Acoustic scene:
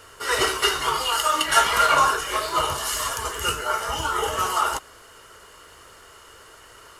crowded indoor